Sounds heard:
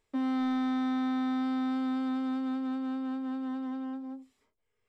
wind instrument and woodwind instrument, musical instrument, music